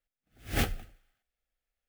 VS Short Whoosh 7
Short Transition Whoosh. Made in Ableton Live 10, sampler with doppler effect.
effect, fast, foley, fx, game, sfx, short, sound, swish, swoosh, transition, video, whoosh, woosh